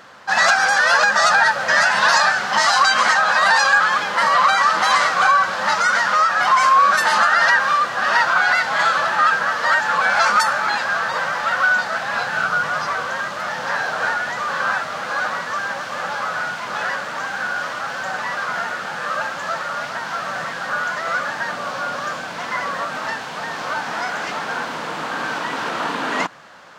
geese copake farmland 2
Rural ambience and increasingly loud Canadian geese (Branta canadensis) near the hamlet of Copake Falls, in rural upstate New York, USA, in October, at dusk. Geese gather and call to one-another in the distance, and their activity comes closer and becomes louder as they fly by directly overhead. Crickets and other nocturnal insects chirp in the nearby vicinity. In the distance, the rapids of a stream and far-off highway traffic. A car approaches in the final seconds of the recording.
High-pass EQ and very moderate compression applied. Recorded with a Sony PCM-D50 with mics in their wide position.
I also have a version of this file that has not been EQ'd or compressed, which preserves more of a low-frequency roar in the background.
(2 of 2)
new-york, evening, farmland, crickets, ambient, rural, canadian-geese, geese, columbia-county, copake, ambience